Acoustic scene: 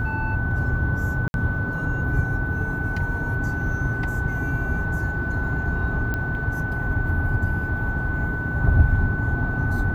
car